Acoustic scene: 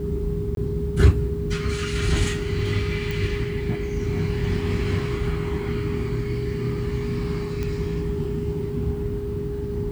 residential area